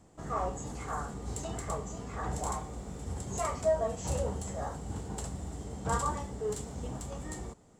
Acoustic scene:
subway